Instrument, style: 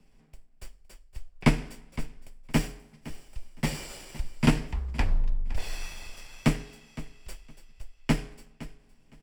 drum kit, blues